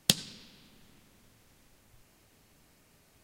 Closing book in church
The sound of a book being closed in church.
From old recordings I made for a project, atleast ten years old. Can't remember the microphone used but I think it was some stereo model by Audio Technica, recorded onto DAT-tape.
close, church, book, reverb